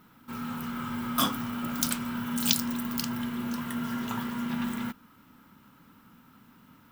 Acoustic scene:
restroom